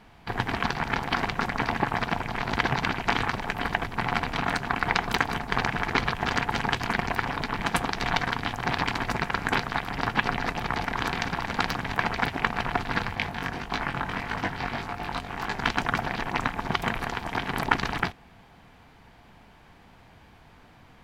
Lentil stew :D